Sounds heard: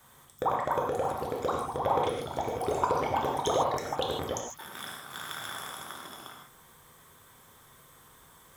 gurgling, water